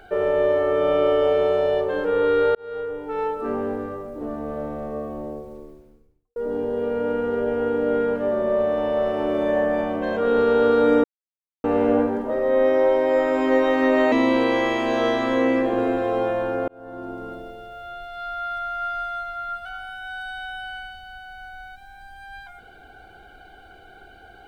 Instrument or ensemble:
wind octet